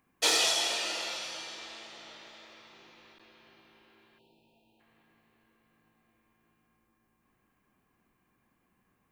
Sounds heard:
crash cymbal, cymbal, percussion, musical instrument, music